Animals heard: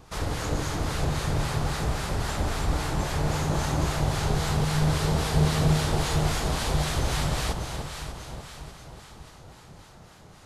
Black-capped Chickadee